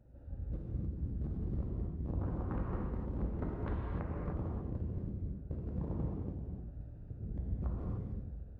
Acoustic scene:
residential area